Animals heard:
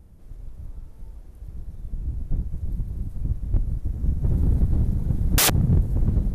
Canada Goose